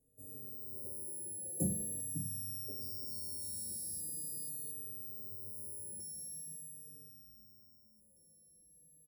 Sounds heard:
vacuum cleaner